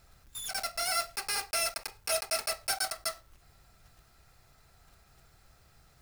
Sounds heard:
squeak